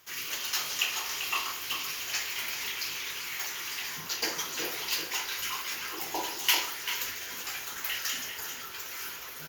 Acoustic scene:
restroom